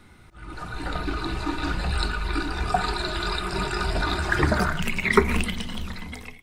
Bathtub Unfilling
Brainstorming, Bath